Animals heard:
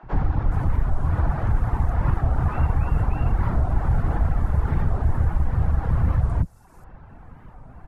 Tufted Titmouse